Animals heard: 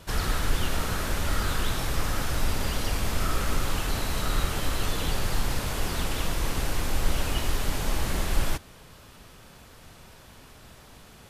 American Crow, Ovenbird, Red-eyed Vireo, Winter Wren